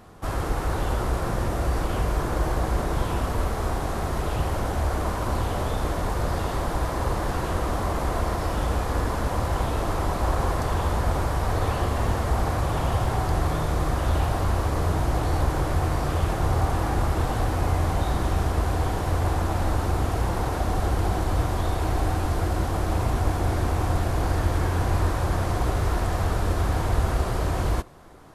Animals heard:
Red-eyed Vireo